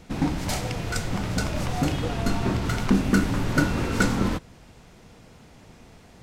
A loose jam (by whom I'm guessing are Indonesian laborers) in a temporary compound next to the Sungshan Train Station. Their music was loud & clear; coming from behind a tall corrugated metal wall. No people were visible. Raw.
2009, singing, field-recording, taiwan, city, walk, drumming, h2, taipei